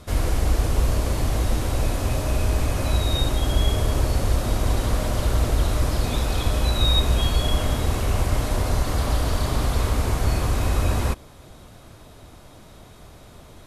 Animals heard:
Black-capped Chickadee